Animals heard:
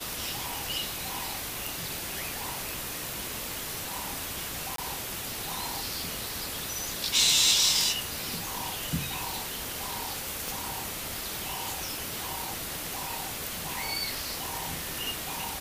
Ring-necked Dove